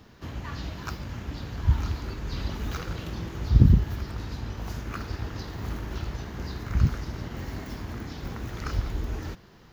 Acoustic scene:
park